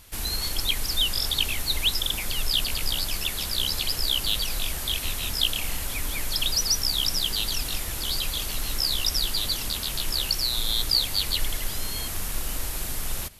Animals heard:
Eurasian Skylark